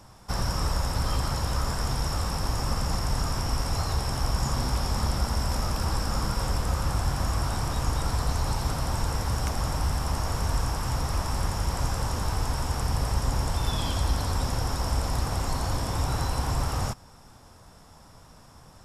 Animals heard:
Blue Jay